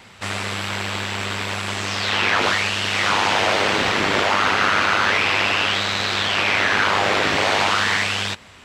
Radio Noise & Mod Rez 1
some "natural" and due to hardware used radio interferences
radio, interferences